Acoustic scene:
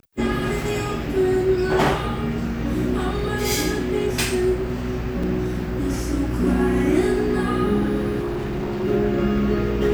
cafe